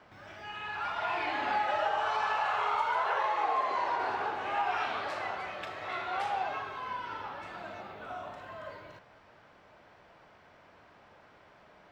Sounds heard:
cheering, shout, human group actions, human voice